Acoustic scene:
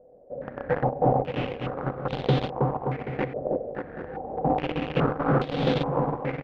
restaurant